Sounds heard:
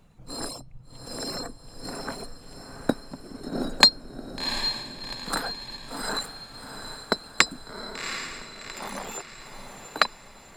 chink and clink, glass